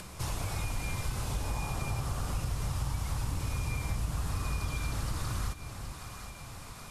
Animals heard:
Sulphur-breasted Bushshrike